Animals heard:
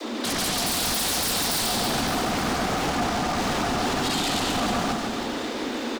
Blue Jay, Ovenbird